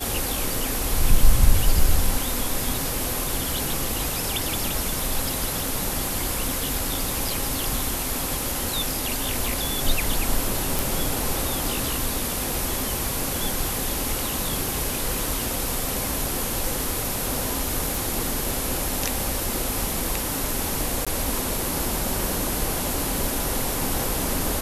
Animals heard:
Eurasian Skylark